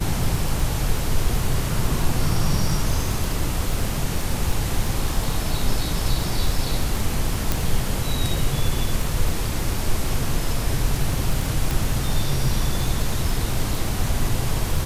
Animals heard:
Black-capped Chickadee, Black-throated Green Warbler, Ovenbird